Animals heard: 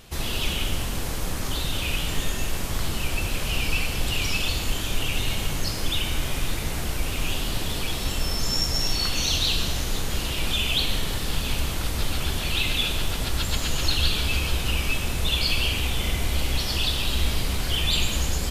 American Robin, Black-capped Chickadee, Black-throated Green Warbler, Red-eyed Vireo, Unknown Mammal